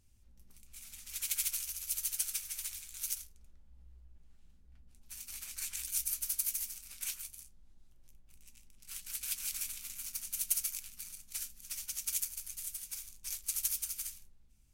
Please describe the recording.
tribal,música, fondo
fondo, m, sica, tribal